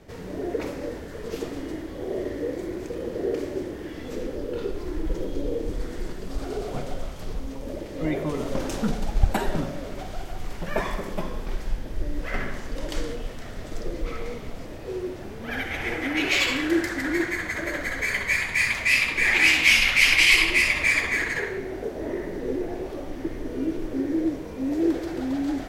Khatmandu Palace Pigeons
Pigeons singing in courtyard.
birds, reberbarant, temple